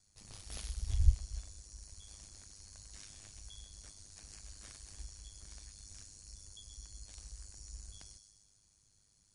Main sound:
fire